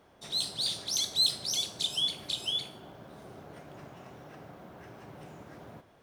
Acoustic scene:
park